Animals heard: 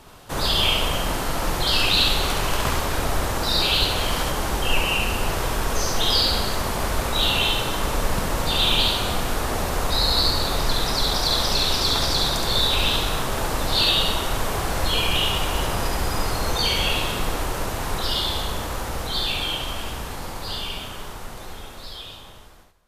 Black-throated Green Warbler, Ovenbird, Red-eyed Vireo